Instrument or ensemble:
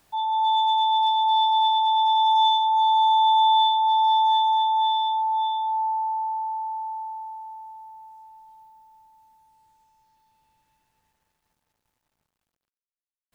vibraphone